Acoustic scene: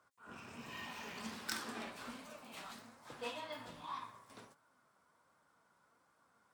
elevator